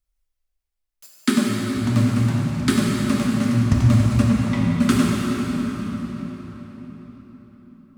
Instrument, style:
drum kit, rock